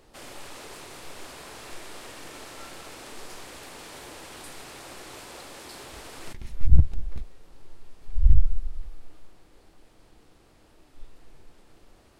Recorded a rainy day outside my house with Tascam DR-40
Tokyo, Rain, field-recording